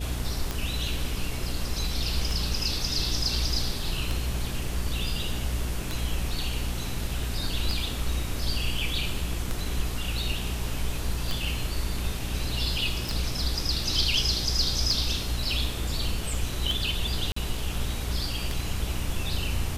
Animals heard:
Eastern Wood pewee, Ovenbird, Red-eyed Vireo